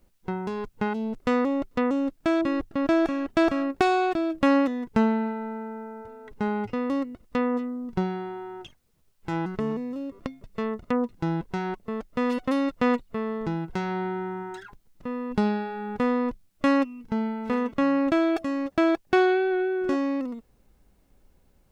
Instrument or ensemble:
acoustic guitar